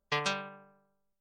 Pickup Sound
A brief "pickup" or "get" sound effect, which could be played upon acquiring an item or perhaps pressing a menu button. Made in Audacity.
short, ding, menusound, gamesounds, beep, get, buttonsound, bloop